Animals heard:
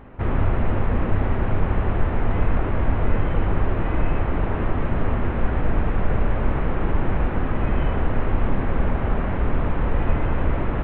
Red-breasted Nuthatch